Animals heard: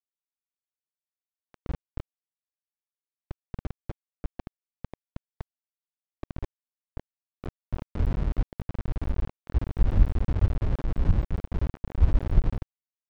Canada Goose